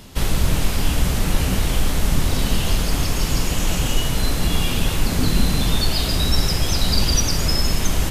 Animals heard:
Blackburnian Warbler, Hermit Thrush, Red-eyed Vireo, Winter Wren